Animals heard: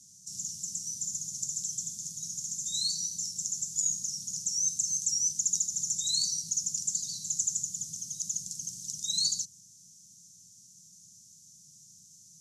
Hawaii Akepa, Iiwi, Warbling White-eye